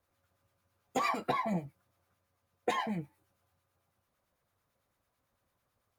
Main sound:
cough